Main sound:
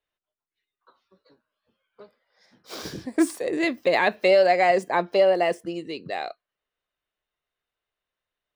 sneeze